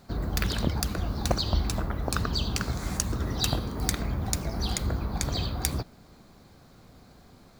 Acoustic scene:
park